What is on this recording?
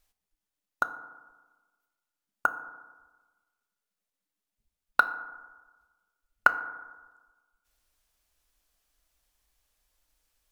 Using the front piece of a turbojav to create single and multiple popping noises.
Burst, Pop, OWI, Rubber, Popping